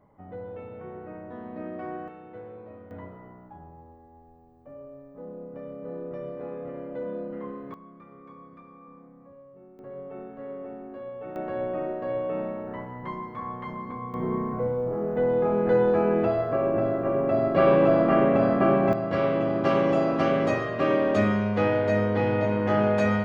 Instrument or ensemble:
solo piano